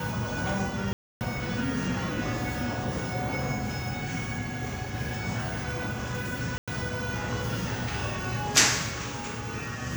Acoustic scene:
cafe